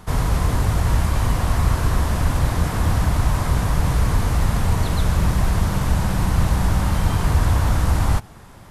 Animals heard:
American Goldfinch